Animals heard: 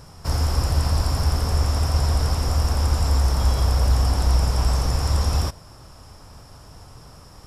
Black-capped Chickadee